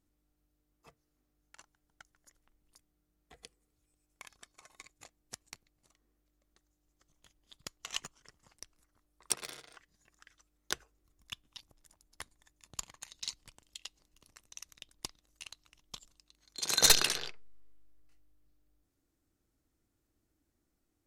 Assembling LEGO bricks
LEGO bricks being manipulated.
{"fr":"Assembler des LEGO","desc":"Des briques LEGO manipulées.","tags":"lego brique brick briques bricks assembler manipuler construire plastique"}
assemble, assembling, bricks, constructing, lego, legos, plastic